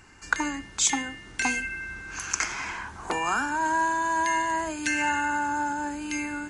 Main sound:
singing